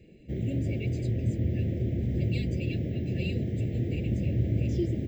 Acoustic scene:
car